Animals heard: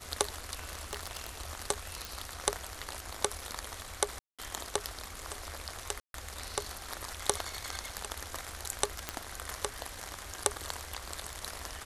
American Robin, Great Crested Flycatcher, unidentified bird